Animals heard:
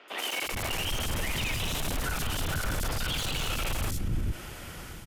American Crow, Red-eyed Vireo, Rose-breasted Grosbeak